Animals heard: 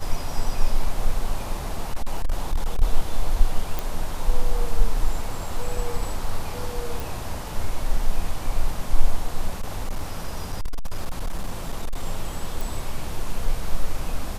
American Robin, Golden-crowned Kinglet, Mourning Dove, Yellow-rumped Warbler